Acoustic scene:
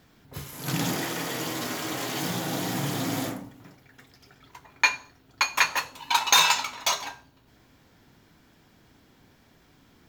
kitchen